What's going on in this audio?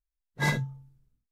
Bottle end blow whistle 2
Short blow into emty wine bottle
field, fx, human, recording, sound